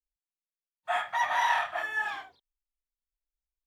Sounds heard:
chicken and rooster, fowl, livestock and farm animals and working animals, animal